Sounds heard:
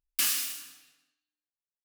hi-hat, cymbal, percussion, musical instrument, music